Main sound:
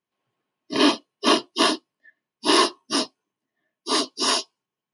sniff